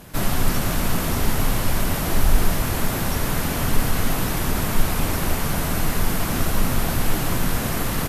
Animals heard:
White-crowned Sparrow